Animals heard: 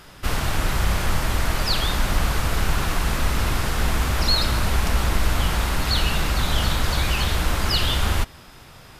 Blue-headed Vireo, Ovenbird, Scarlet Tanager